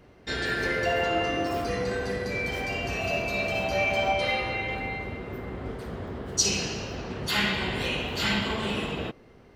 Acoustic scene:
subway station